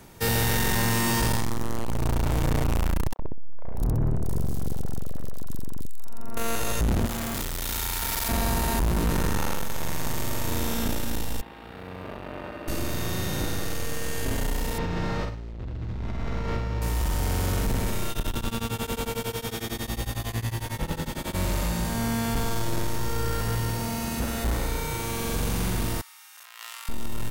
extreme noise fltr1
WATCH OUT FOR YOUR SPEAKERS (and ears).A resulting sample of a very simple patch with just some noise~, saw~, comb~-filters and of course feedbackloops in a study of noise-filtering.